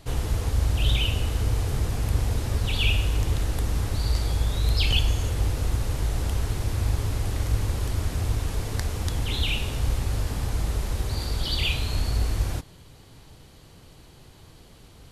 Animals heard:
Eastern Wood-Pewee, Red-eyed Vireo